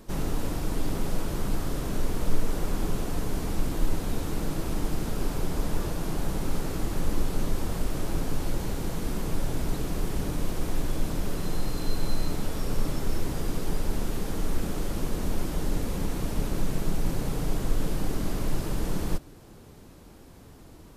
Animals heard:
White-throated Sparrow